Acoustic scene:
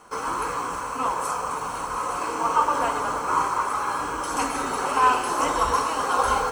subway station